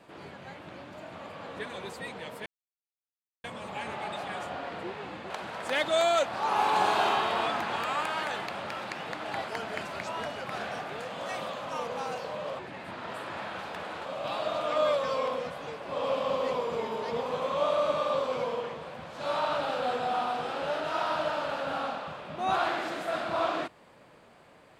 Soccer Stadium game FCSP vs. Bochum
Recording of a soccer game between FC St. Pauli and VFL Bochum at 8th November 2019 at Millerntor Stadium in Hamburg. Recorded with Shure MV88+ in stereo mode.
game, Soccer, people, FC, Cheers, FCSP, play, Hamburg, Pauli, Bochum, Stadium, St, Millerntor